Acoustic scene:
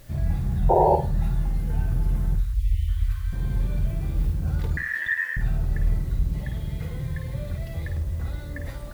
car